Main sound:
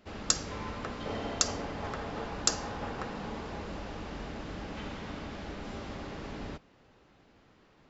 valve